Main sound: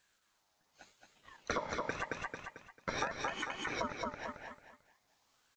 cough